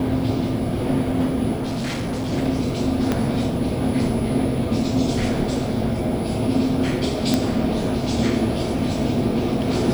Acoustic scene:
elevator